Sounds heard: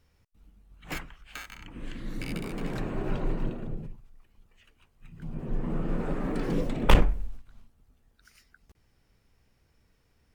door, truck, domestic sounds and home sounds, motor vehicle (road), vehicle